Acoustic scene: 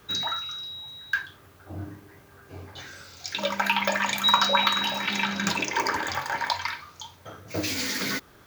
restroom